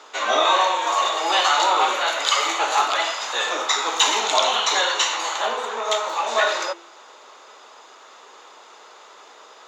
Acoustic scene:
restaurant